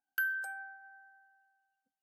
clean sol sol 1
eliasheunincks musicbox-samplepack, i just cleaned it. sounds less organic now.